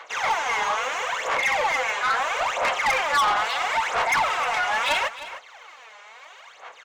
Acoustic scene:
subway